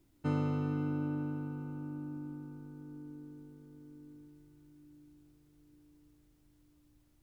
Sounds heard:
acoustic guitar, strum, guitar, plucked string instrument, musical instrument, music